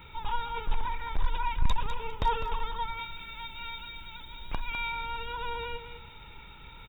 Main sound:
mosquito